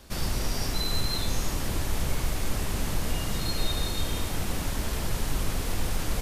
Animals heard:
Black-throated Green Warbler, Hermit Thrush